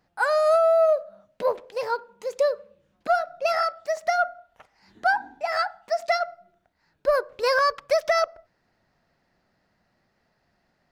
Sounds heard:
singing, human voice